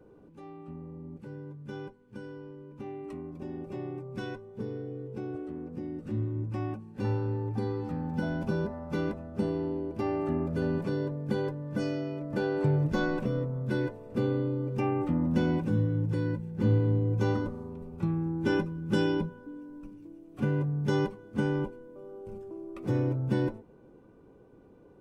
Acoustic Guitar and Keys - Plains Soundtrack
chill, keyboard, ambient, acoustic, relaxed, loop, peaceful, guitar, synth, soundtrack, music, country, keys